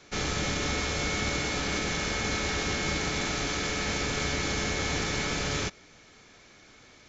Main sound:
pump